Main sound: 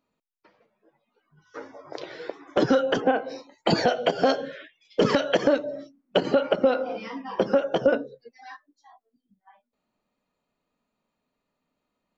cough